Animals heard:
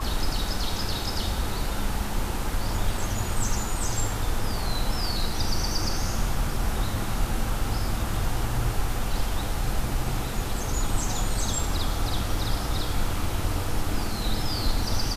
Black-throated Blue Warbler, Blackburnian Warbler, Ovenbird, Red-eyed Vireo